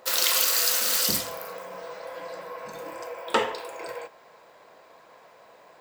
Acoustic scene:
restroom